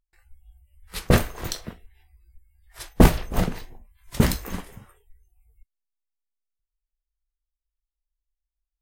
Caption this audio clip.
Can be used as a body or any heavy item that is not metel or anything hard.